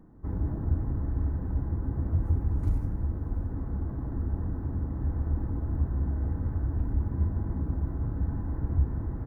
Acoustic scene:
car